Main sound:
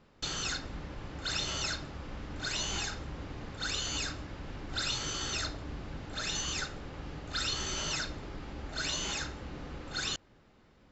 slide rail